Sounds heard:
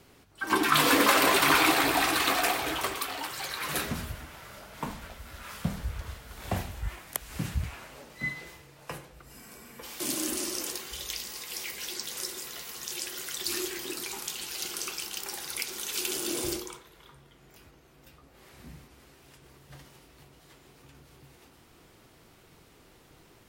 footsteps, light switch, running water, toilet flushing